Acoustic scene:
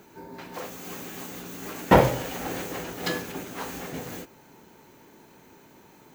kitchen